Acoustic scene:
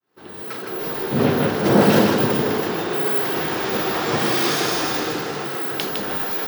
bus